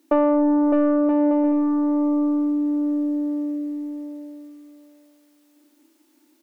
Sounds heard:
bass guitar, guitar, plucked string instrument, musical instrument, music